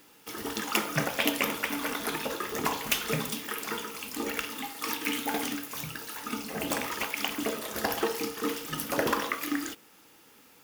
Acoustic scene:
restroom